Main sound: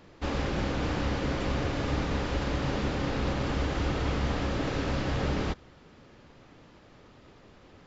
fan